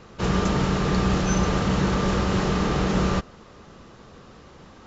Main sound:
pump